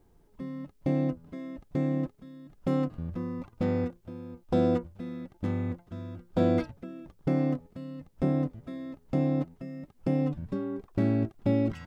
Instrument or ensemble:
acoustic guitar